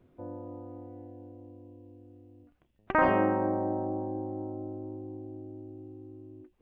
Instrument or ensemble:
electric guitar